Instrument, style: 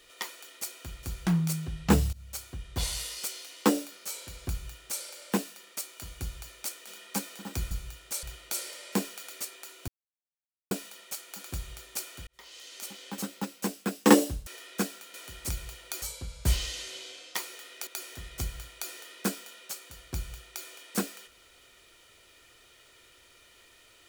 drum kit, rock